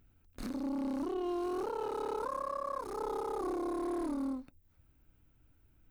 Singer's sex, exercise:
female, arpeggios